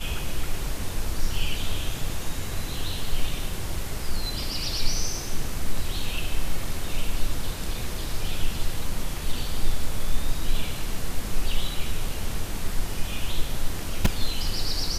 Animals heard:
Black-throated Blue Warbler, Eastern Wood pewee, Ovenbird, Red-eyed Vireo